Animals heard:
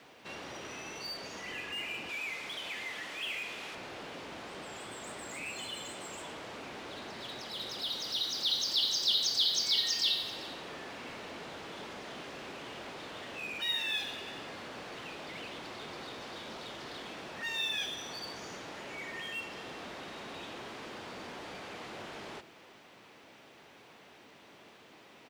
Black-and-white Warbler, Black-throated Green Warbler, Blue Jay, Ovenbird, Red-breasted Nuthatch, Rose-breasted Grosbeak, Wood Thrush